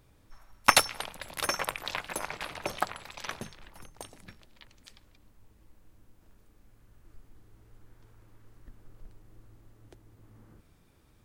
SFX Stone Calcit DeadSea Throw mittel #2-167
glassy stones being thrown
stone, rocks, throw, glass, falling, stones, rock